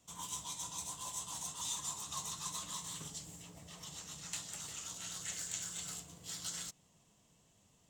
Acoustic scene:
restroom